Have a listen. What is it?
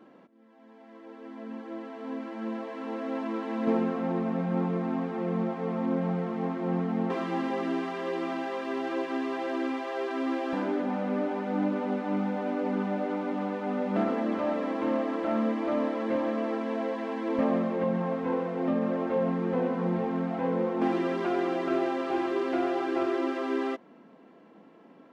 Deep flow
deep, pattern, Random, sample, sound